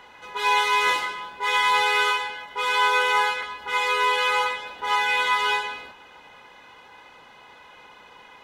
Car alarm honking horn in parking garage